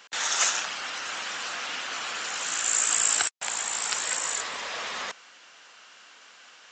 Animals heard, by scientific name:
Tettigonia cantans